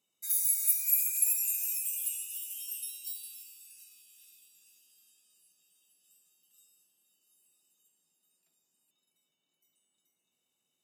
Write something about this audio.
Close-mic of a chime bar made from various size house keys, strumming from low to high pitch. This was recorded with high quality gear.
Schoeps CMC6/Mk4 > Langevin Dual Vocal Combo > Digi 003